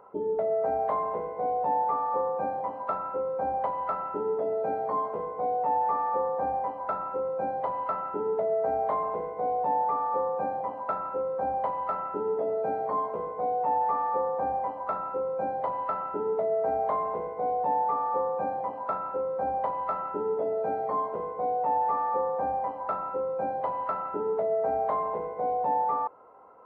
Piano loops 081 octave up long loop 120 bpm
simple, free, samples, bpm, 120bpm, music, Piano, loop, reverb, simplesamples, 120